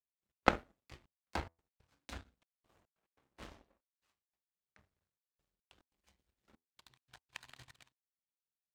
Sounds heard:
footsteps, keyboard typing, window open close